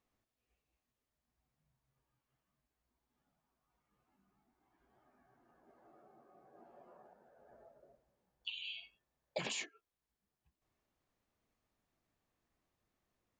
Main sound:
sneeze